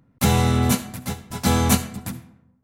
Rhythmguitar Emaj P109
Pure rhythmguitar acid-loop at 120 BPM
acid, 120-bpm, rhythm, loop, guitar, rhythmguitar